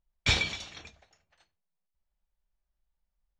Breaking Glass Mix
All of the other breaking glass recordings mixed together to create a larger crash sound. Original sounds were recorded using Voice Recorder Pro on a Samsung Galaxy S8 smartphone and edited in Adobe Audition, this mix was created with Audacity.